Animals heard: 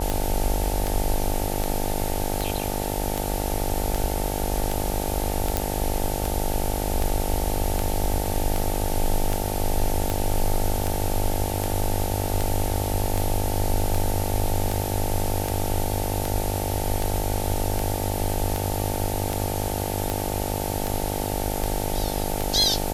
Eurasian Skylark, Hawaii Amakihi